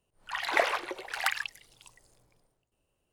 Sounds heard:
water, splash and splatter, liquid